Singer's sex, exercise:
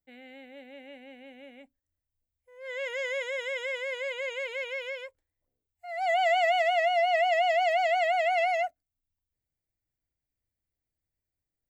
female, long tones